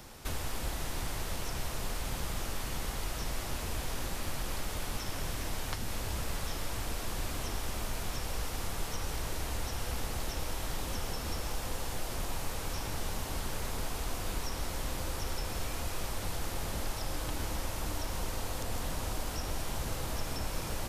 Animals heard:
Red Squirrel